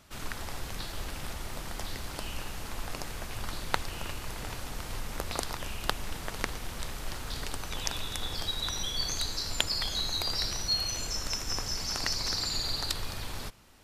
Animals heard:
Ovenbird, Pine Warbler, Scarlet Tanager, Winter Wren